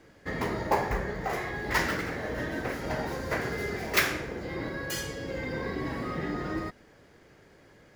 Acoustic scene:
cafe